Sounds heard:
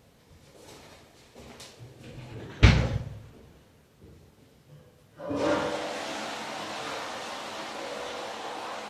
door open close, footsteps, toilet flushing